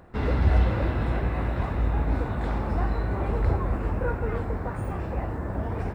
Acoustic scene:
residential area